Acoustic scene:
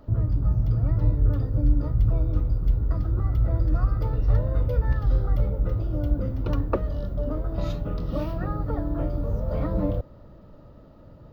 car